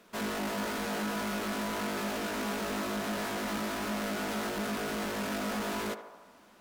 Very Much Distortion
40 Seconds of pure distortion. Nothing more to say. A bit of a mistake happened, while playing with Audacity.
distortion, much, very